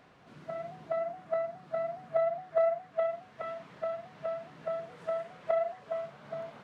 Door System Speaker makes feedback sounds
Was walking around and i heard this strange sound so i recorded it with my i phone